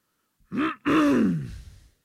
Pigarro Bravo
Vocais, Pigarro, Bravo